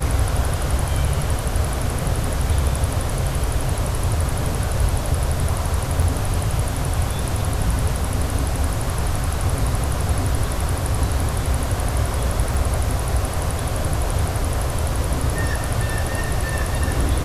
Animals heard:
Blue Jay